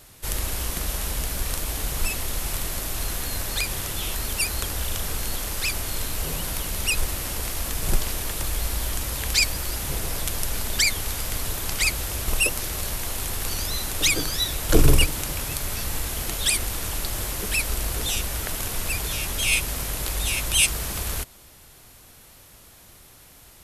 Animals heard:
Eurasian Skylark, Hawaii Amakihi